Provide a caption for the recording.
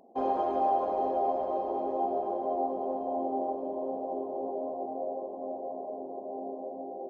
KFA12 120BPM
A collection of pads and atmospheres created with an H4N Zoom Recorder and Ableton Live
soft, warm, electronica, distance, pad, spacey, chillwave, ambience, polyphonic, melodic, atmospheric, euphoric, chillout, calm, far